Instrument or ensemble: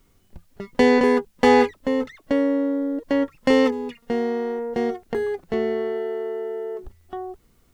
acoustic guitar